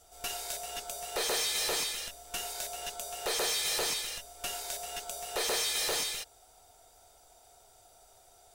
Yea A Roland 505 ......
Good Intro Beats or Pitch Them Down.... Whatever....
circuit-bent, drums, glitch, hip, hop, musik